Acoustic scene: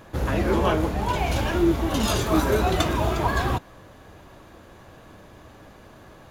restaurant